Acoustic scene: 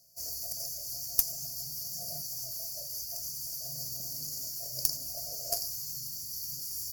restroom